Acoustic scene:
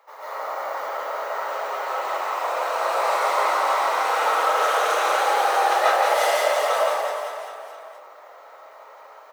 residential area